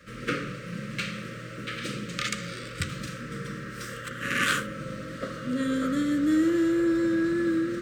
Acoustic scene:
cafe